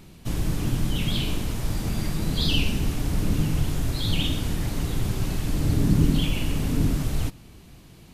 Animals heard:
Red-eyed Vireo